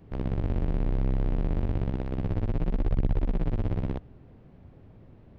Something like PWM, but not really.